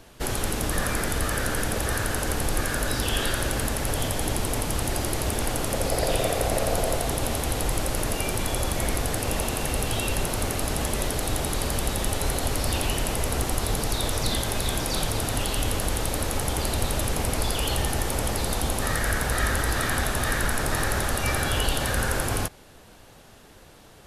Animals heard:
American Crow, Ovenbird